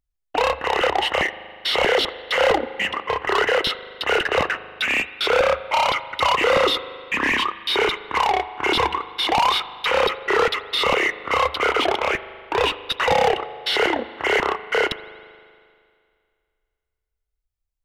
I processed a synthesised voice heavily and made a cool sound with it.